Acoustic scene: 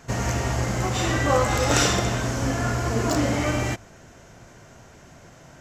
restaurant